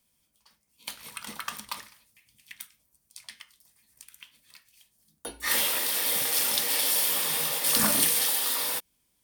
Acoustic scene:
restroom